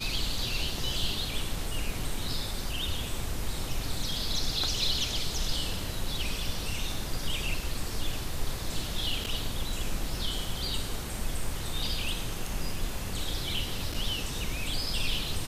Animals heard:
Black-throated Blue Warbler, Eastern Chipmunk, Ovenbird, Red-eyed Vireo, Scarlet Tanager